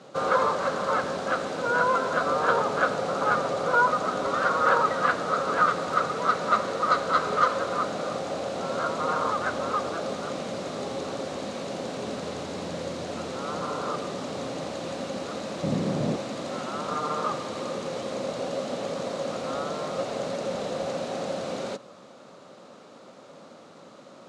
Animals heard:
Canada Goose, unidentified bird